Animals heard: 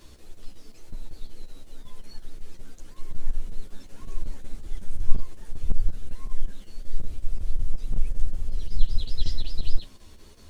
Hawaii Amakihi